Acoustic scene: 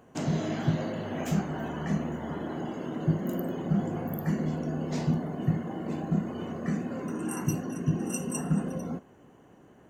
cafe